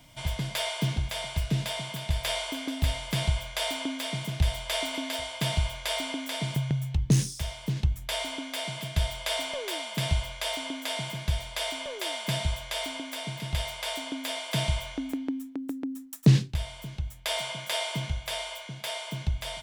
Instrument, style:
drum kit, afrocuban